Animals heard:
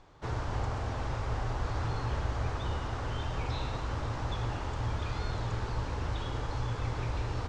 Gray Catbird